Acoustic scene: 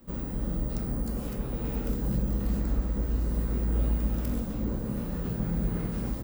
elevator